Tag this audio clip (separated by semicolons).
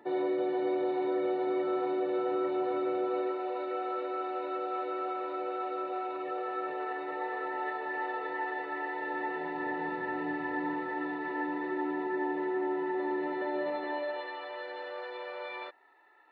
morning; open; sea